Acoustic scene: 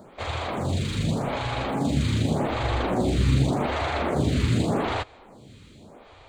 street